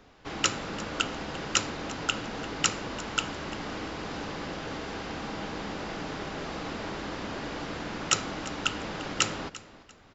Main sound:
valve